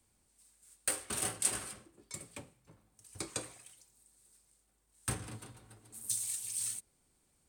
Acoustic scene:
kitchen